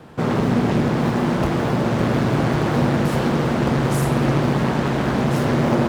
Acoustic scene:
subway station